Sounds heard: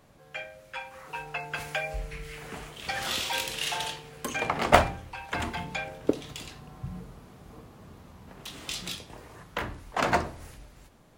footsteps, phone ringing, window open close